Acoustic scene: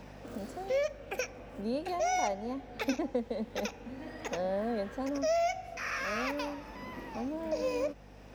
subway station